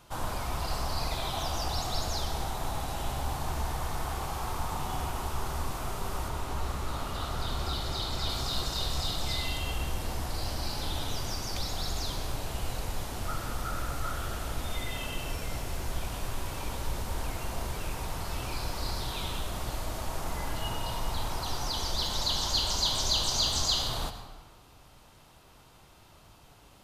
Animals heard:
American Crow, Chestnut-sided Warbler, Mourning Warbler, Ovenbird, Wood Thrush